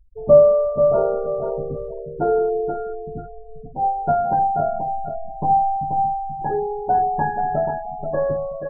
Debussy Arabesque no 1 clip 3
A short clip of a student practicing a section of Debussy's Arabesque no 1 on a Roland Digital Piano. You also hear the sound of a creaking piano bench.
classical, music, piano, practicing